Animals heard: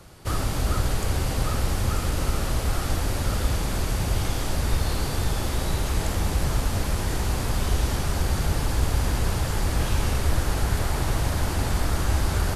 American Crow